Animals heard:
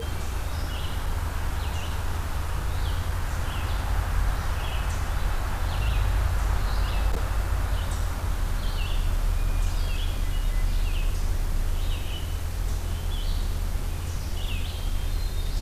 Eastern Chipmunk, Hermit Thrush, Red-eyed Vireo